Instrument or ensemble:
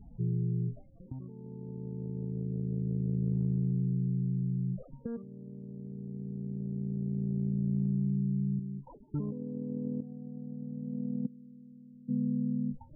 electric guitar